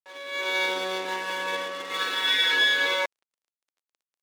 me playing a note, badly, on a violin, recorded on an AKG D-65 into an Akai S2000 sampler around 1995